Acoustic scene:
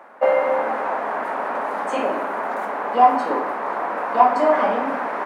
subway station